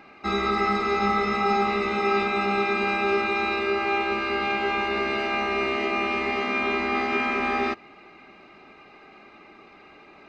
breath to sitar2
Just some examples of processed breaths form pack "whispers, breath, wind". Comb-filter patch in which a granular timestretched version of a breath is the 'noisy' exciter of the system (max/msp) resulting in a somewhat sitar-like sound.
As used in the composition "The Sigh"
composition, string, drone, breath, electronic-music, soundtrack, sitar, processed, air, atmospheric, tension, eery, suspense, high, comb-filter, electronic